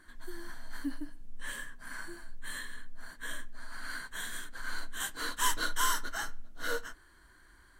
Scared Girl Request # 4
girl, vocal, request, voice, female, scared